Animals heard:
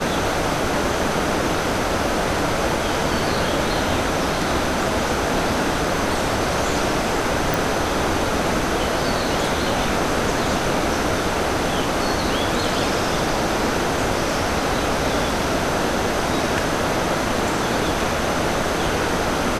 Rufous-breasted Wren